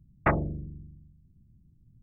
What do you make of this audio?
Plucked
Guitar
Single-Note
Guitar, Plucked, Single-Note